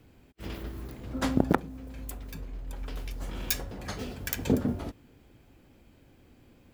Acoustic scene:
restaurant